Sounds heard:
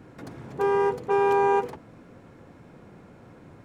car, motor vehicle (road), vehicle